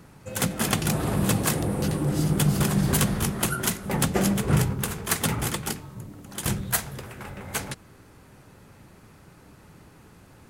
IDES-FRANCE-postcard-aleena et hayet
France, IDES, Paris